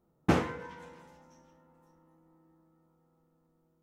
Swing with bat at piano